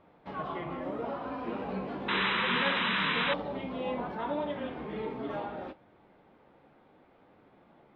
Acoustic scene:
cafe